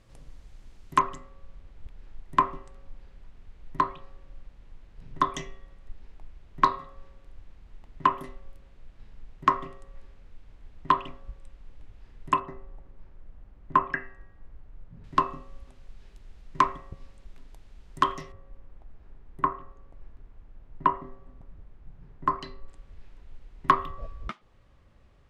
Water dripping slow into metal sink V1
Water dripping slow into metal sink.
dripping, Kitchen, Sink, slow, Water